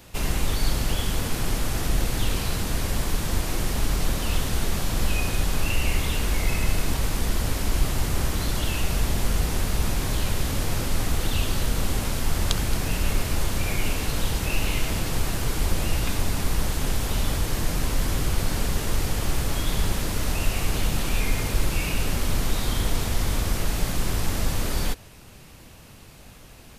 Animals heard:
American Robin, Blue-headed Vireo